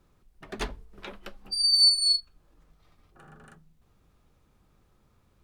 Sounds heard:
door, domestic sounds and home sounds